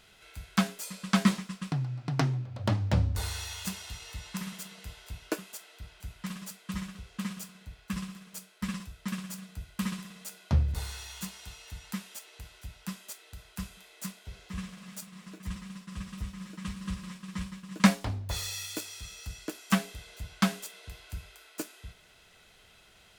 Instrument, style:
drum kit, latin